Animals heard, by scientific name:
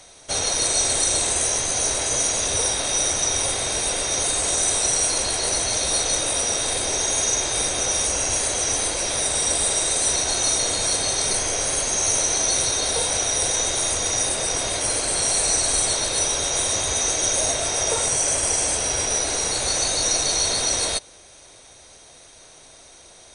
Boana faber